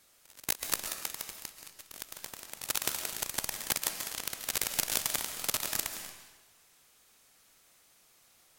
Electrified granules v1
Synthesized granular noise